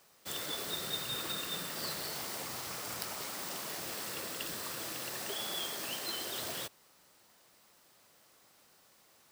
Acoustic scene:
park